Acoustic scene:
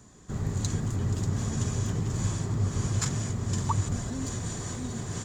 car